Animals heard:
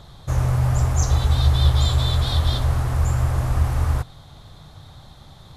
Black-capped Chickadee